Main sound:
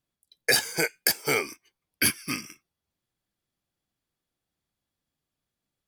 cough